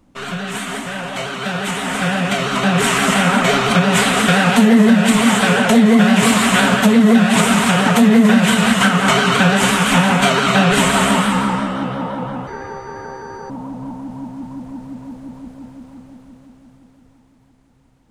arpeggio by persian musical instrument cetar ....